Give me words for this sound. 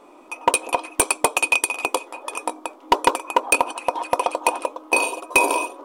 tab as can shakes